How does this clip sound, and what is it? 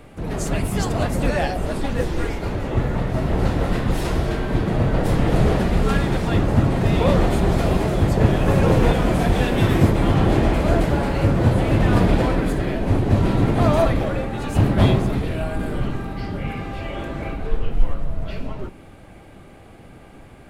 NYC Subway train, in transit, loud walla, noise, slowing down, honk
NYC_Subway train, in transit, loud walla, noise, slowing down, honk